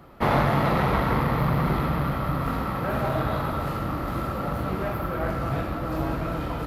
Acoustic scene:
subway station